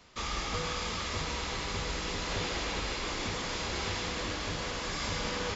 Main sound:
slide rail